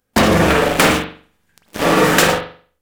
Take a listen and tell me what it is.
Moving something heavy by hand. Recorded with Edirol R-1 & Sennheiser ME66.
bassy, heavy, push, pushing, pulling, squeaks, pulled, pushed, motion, movement, pull, load, squeaky, moving, loaded